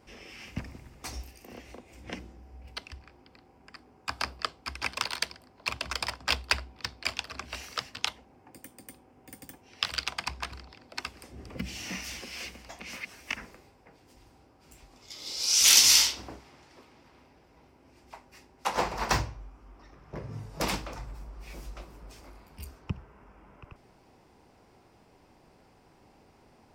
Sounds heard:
keyboard typing, window open close